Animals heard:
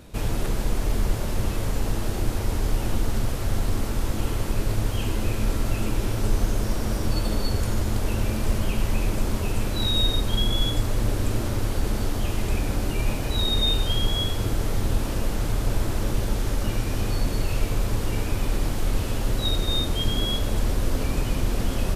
American Robin, Black-capped Chickadee, Black-throated Green Warbler